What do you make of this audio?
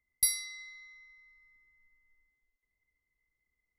Hard open triangle sound